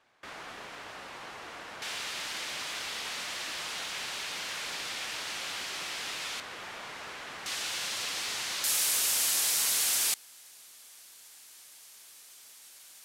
Blue Noise 10 seconds
Radio, Noise, Blue